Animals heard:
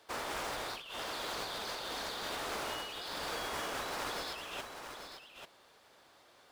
Hermit Thrush, Ovenbird, Red-eyed Vireo